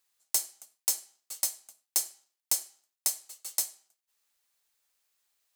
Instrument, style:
drum kit, hiphop